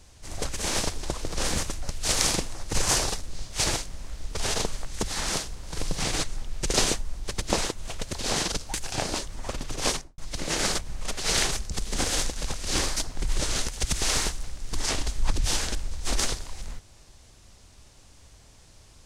walking in snow
Just footsteps in snow. It's me, on my way to set some recording gear in a nearby shed.
Recorded with a TSM PR1 portable digital recorder, with external stereo microphones. Edited in Audacity 1.3.5-beta
cold, footsteps, moving, snow, walking, winter